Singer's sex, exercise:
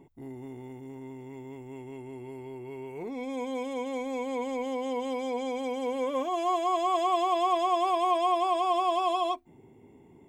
male, long tones